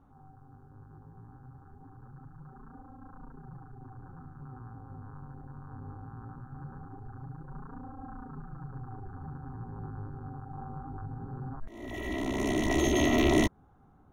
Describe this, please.
From distance a burnng space ship is trying to escape hostile cruiser, Only hope is their last working weapon is a high energy photon gun, You hear how it's started up and 10 shots are fired at the large cruiser. They missed all...it's goodbye... reactor empty. Sad.